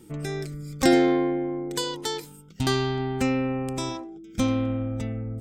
fragment of the wellknown traditional played (poorly) by yours truly on a guitar with nylon strings
guitar, nylon, strings